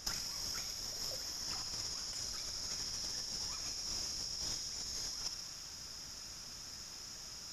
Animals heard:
Russet-backed Oropendola